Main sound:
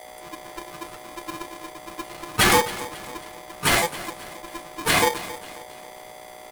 cough